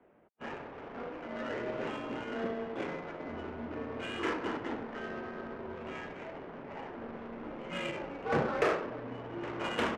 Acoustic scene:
cafe